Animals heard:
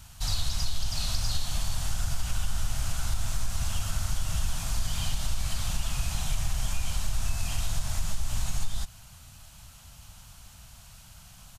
American Crow, Ovenbird, Red-eyed Vireo